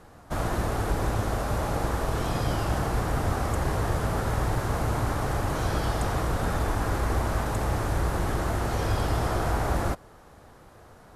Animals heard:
Gray Catbird